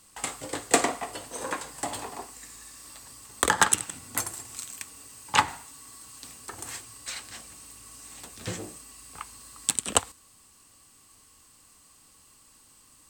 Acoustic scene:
kitchen